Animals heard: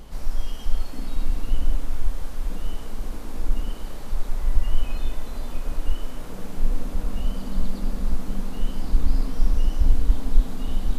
American Goldfinch, Hermit Thrush, Northern Parula, Ovenbird